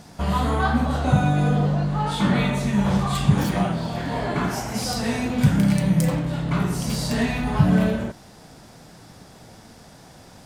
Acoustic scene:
cafe